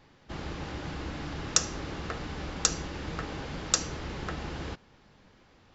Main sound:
valve